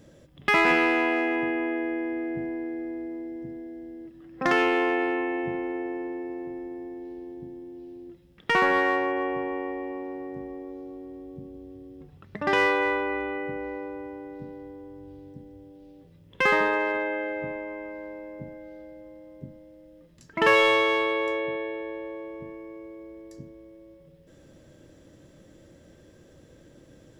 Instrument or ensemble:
electric guitar